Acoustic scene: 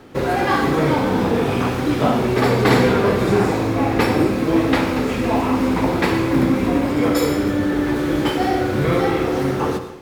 crowded indoor